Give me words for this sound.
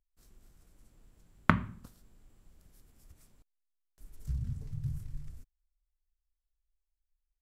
Tennis ball rolling on a stone bathroom floor and inside a bathtub.
bathtub, tub, floor, ball, pd, bathroom, rolling, tennis, stone